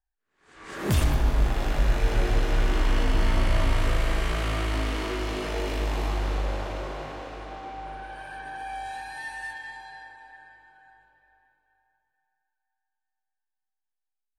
Horror Hit 4
Produced in FL Studio using various VSTs
suspense, drama, scary, soundtrack, ambient, thrill, sinister, soundscape